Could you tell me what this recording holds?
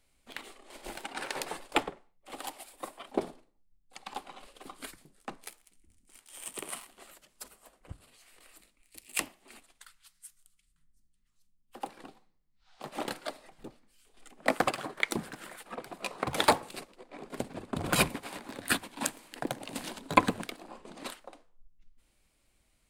cardboardbox tearing
Tearing, stretching, wrapping carboard boxes
box, foley, paper, rustle, scratch, sounddesign